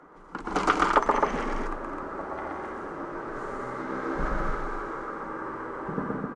opening window
me opening a window to the noise of a city.